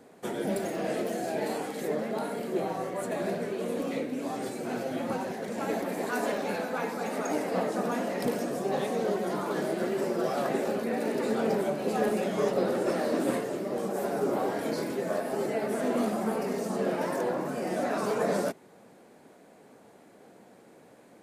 A very noisy crowd of people in a small room